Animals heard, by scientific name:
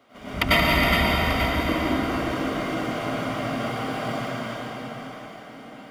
Pseudochorthippus parallelus